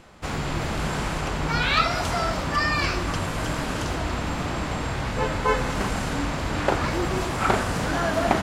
side street Palestine quietish traffic ahaze, nearby construction, and children kids collecting and playing in coal Gaza 2016
traffic, kids, arabic, children, haze, side, Palestine, street, quiet, playing